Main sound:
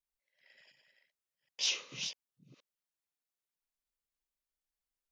sneeze